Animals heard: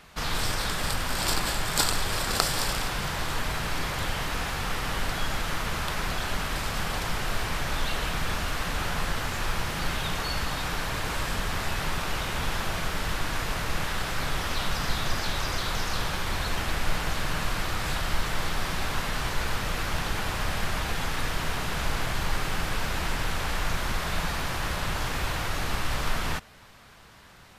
Hermit Thrush, Ovenbird